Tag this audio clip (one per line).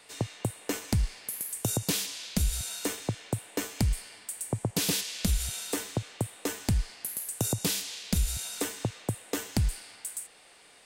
beat
braindance
drum-loop
electronica
free
idm